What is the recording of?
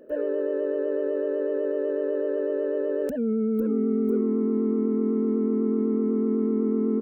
Asian sinewaves
Some sines I made in Logic pro X with the ES2 synthesizer.
1 Chord notes: D F G A C D
2 Chord notes: A C D F G A